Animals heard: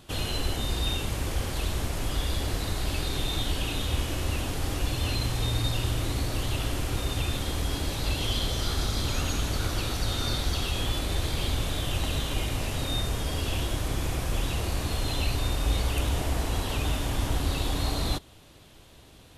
Black-capped Chickadee, Ovenbird, Red-eyed Vireo, Veery